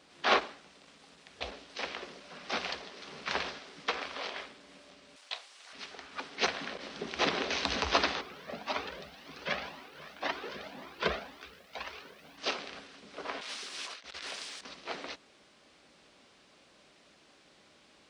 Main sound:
footsteps